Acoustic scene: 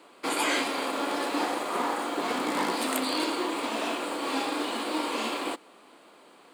subway